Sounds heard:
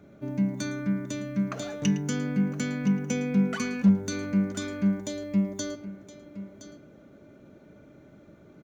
acoustic guitar, guitar, plucked string instrument, musical instrument, music